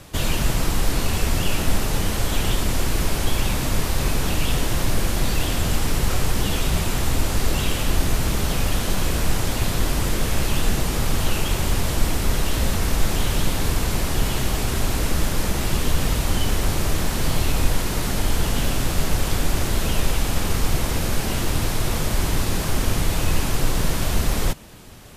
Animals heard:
Red-eyed Vireo